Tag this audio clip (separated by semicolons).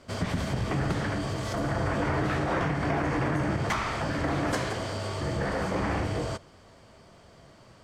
industrial; design; sound